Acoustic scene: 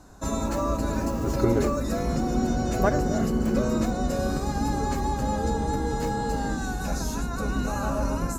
car